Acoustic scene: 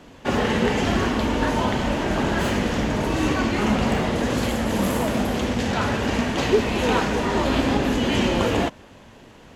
crowded indoor